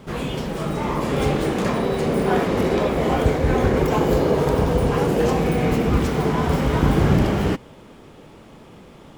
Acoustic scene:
subway station